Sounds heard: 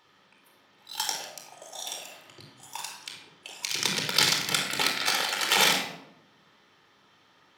chewing and mastication